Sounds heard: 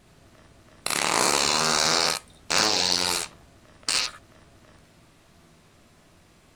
fart